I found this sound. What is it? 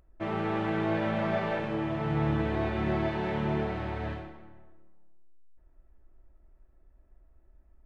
Success Resolution Video Game Sound Effect Strings
Thank you and enjoy!
calm, game, happy, positive, resolution, strings, success, triumph, victory